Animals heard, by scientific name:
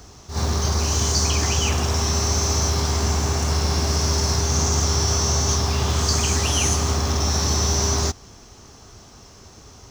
Magicicada tredecassini